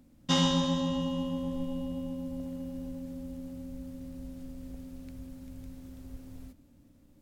found spring hit
A metallic spring hit